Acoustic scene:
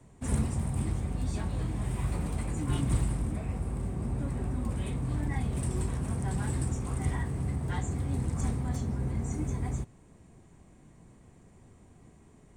bus